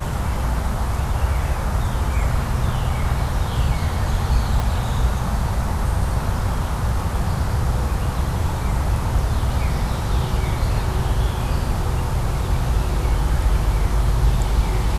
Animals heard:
Northern Cardinal